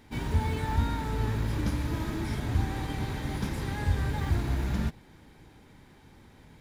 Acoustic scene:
car